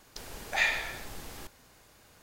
The sound someone makes after take'n a drink of delicious milk
It's an expression... Like the combination of ah and eh...
Expressive, Noise, Satisfied